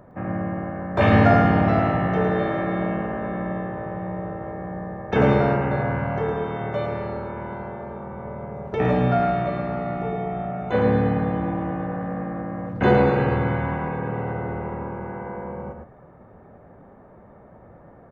Upright Piano Dark Random 3
Playing around trying to make dark atmospheres with an upright piano. Recorded with RODE NT4 XY-stereo microphone going into MOTU Ultralite MK3.
piano, dark, experimental, upright, small-room, Rode-NT4, xy-stereo, improvisation, close-mic